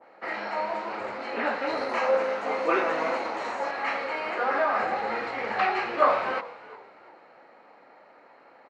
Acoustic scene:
cafe